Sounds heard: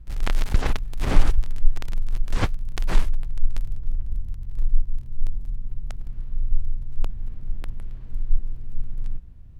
crackle